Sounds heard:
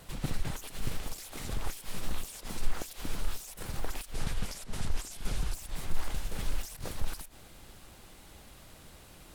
walk and footsteps